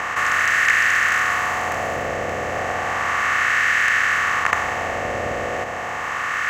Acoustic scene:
restroom